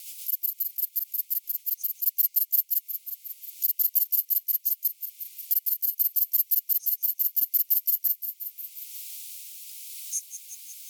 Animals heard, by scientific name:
Sepiana sepium